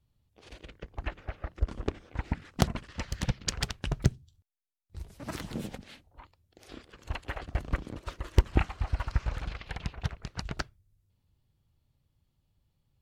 phone book fast filpping
Flipping through a phone book.
Recorded with H5 Zoom with NTG-3 mic.
flipping, pages, phone